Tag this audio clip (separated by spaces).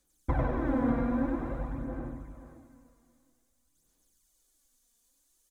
Dramatic Game Impact Machine Metal Reverb Video Video-Game